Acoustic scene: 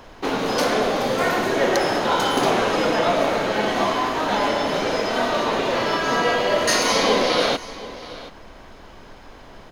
subway station